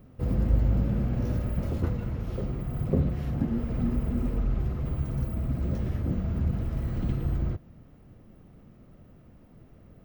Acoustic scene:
bus